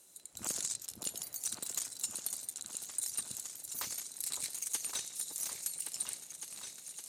Elevator-ride
I'm locking my door, trying to find the keys with one hand ain't easy. Calling the elevator, it arrives with a ding dong synthetic bell and a muffed announcement from the speaker-voice that it is at level 6 (my floor). I get in through a squeeky door, and activate the button for a ride down to the lowest floor, the speaker voice says "Entrén".
Recorded at Lingvägen 177, Hökarängen, Stockholm., Sweden. It is a house where blind and sight impaired people (like me) live. This is a mono recording, recorded with the app TapeMachine on my Samsung Galaxy Spica android phone.
chimes, chinks, dingdong, door, elevator, field-recording, keys, lock, rattles, speaker-voice, squeek, tinks